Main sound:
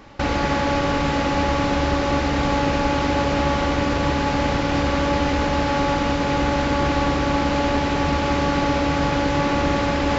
fan